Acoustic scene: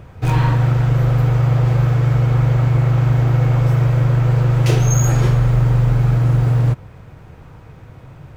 elevator